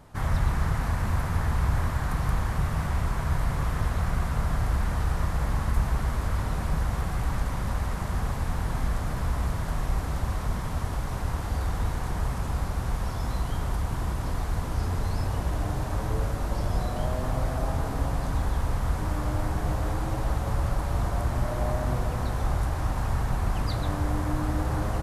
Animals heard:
American Goldfinch